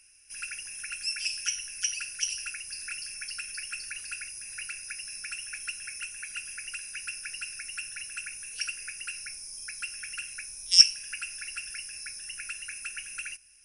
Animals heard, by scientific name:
Dendropsophus minutus, Dendropsophus nanus, Leptodactylus podicipinus